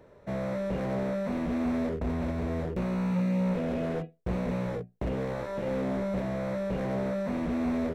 guitar riff
This is a heavy rock-riff I thought up and used to play a lot of years ago. It kind of stuck with me and I have worked it out in MMM2006, and it is slightly altered. Hope you enjoy!
riff, style, heavy, hardrock, guitar